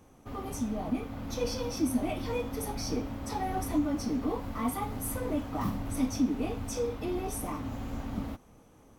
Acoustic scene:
bus